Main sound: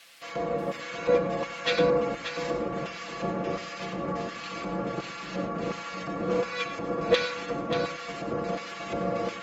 slide rail